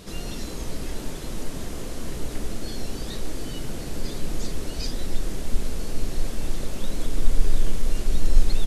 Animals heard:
Hawaii Amakihi